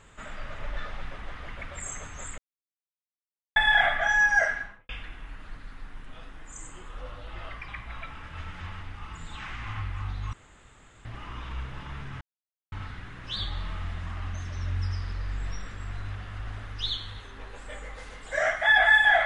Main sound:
rooster crow